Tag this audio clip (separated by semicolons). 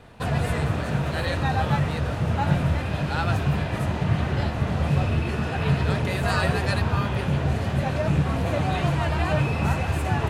ambiental; batucada; calle; chile; comerciante; crowd; educacion; exterior; gente; marcha; nacional; paro; people; protest; protesta; santiago; street; strike; voces